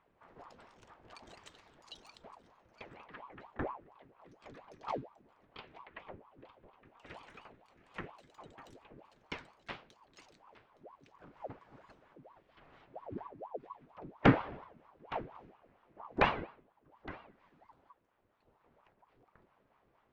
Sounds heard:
keychain, wardrobe drawer open close